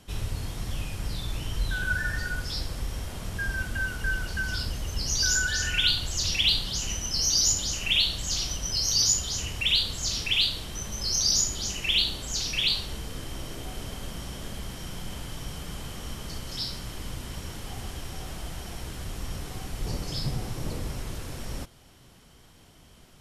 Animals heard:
Cabanis's Wren, Long-tailed Manakin, Rufous-breasted Wren